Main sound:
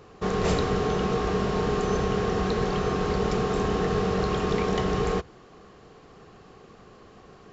pump